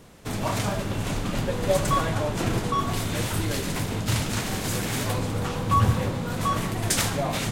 Supermarket Ambience
Ambience of a Supermarket in Switzerland.
ambience, cash, cashier, cash-register, change, checkout, field-recording, grocery, market, money, people, shop, shopping, store, supermarket, wallmart